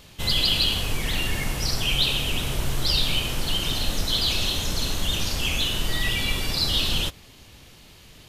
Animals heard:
Hermit Thrush, Ovenbird, Red-eyed Vireo, Wood Thrush